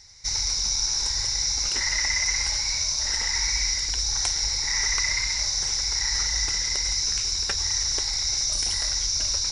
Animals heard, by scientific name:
Boana albopunctata, Boana lundii